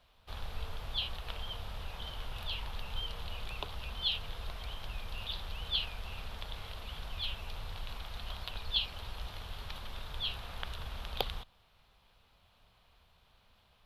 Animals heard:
Hawaii Amakihi, Red-billed Leiothrix